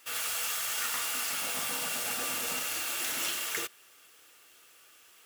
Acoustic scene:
restroom